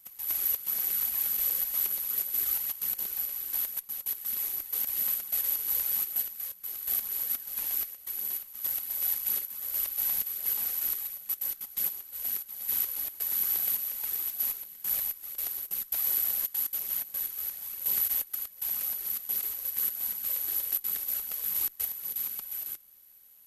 Russian FM NordLead 3 3
nordlead, 1, 3